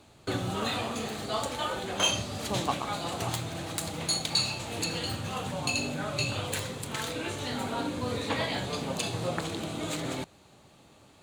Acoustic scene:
restaurant